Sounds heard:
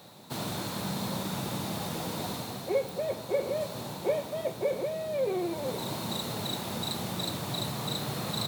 cricket, bird, wild animals, animal, insect